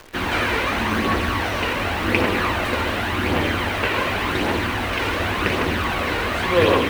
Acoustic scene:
subway station